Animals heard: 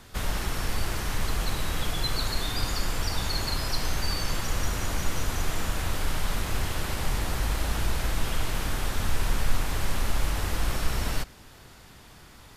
Black-throated Green Warbler, Winter Wren